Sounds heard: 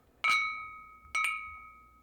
chink and clink, glass